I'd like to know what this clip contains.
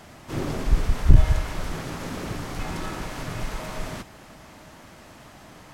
rain and bells